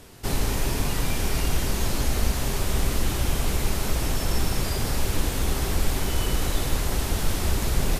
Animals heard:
Black-throated Green Warbler, Blackburnian Warbler, Hermit Thrush